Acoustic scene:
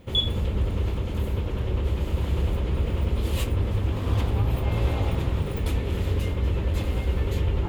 bus